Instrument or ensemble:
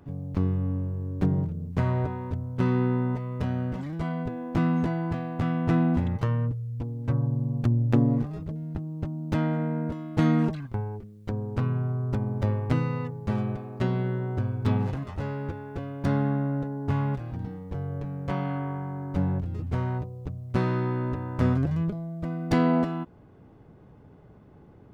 acoustic guitar